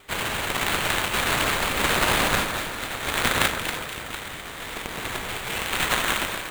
SAND POUR
Grabbing sand and pourring it on a pile of sand. Close perspective
pour, sable, pouring, sand, texture, grain, grabbing